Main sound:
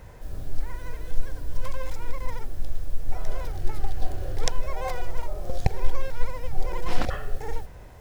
mosquito